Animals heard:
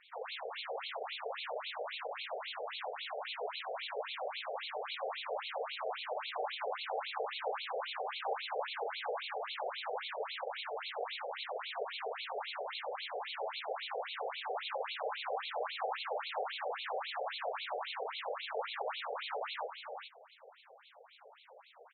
Yellow-rumped Warbler